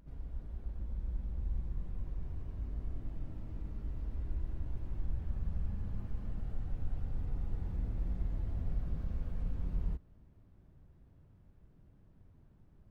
As per the other "bigwave to shallow" sounds, but stretched a bit using Paulstretch in Audacity.